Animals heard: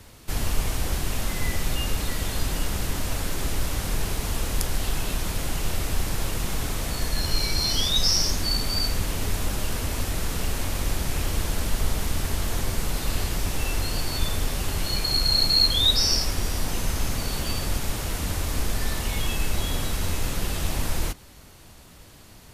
Black-throated Green Warbler, Hermit Thrush, Red-eyed Vireo